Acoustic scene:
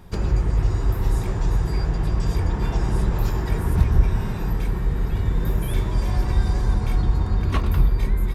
car